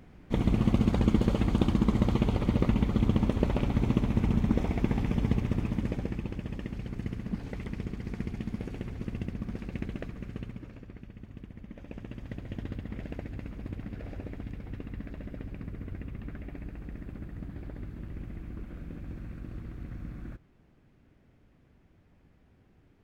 Kalastusvene, ohi / Fishing boat passing, wooden, 1-cylinder Yanmar diesel marine engine, water sounds
Puinen vene lähestyy, ohiajo läheltä, etääntyy, putputus. Vesiääniä. (Meridiesel Yanmar, 1-sylinterinen, 14 hv).
Paikka/Place: Suomi / Finland / Kirkkonummi, Upinniemi
Aika/Date: 19.08.1997
Finnish-Broadcasting-Company, Kalastus, Vesiliikenne, Vene, Veneily, Boat, Field-Recording, Tehosteet, Yleisradio, Fishing, Boating, Finland, Suomi, Yle, Soundfx